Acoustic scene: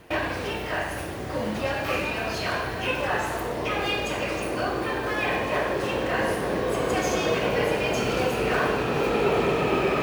subway station